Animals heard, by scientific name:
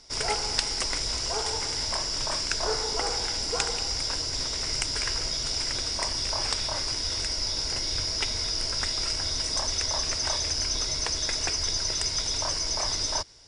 Boana lundii, Dendropsophus cruzi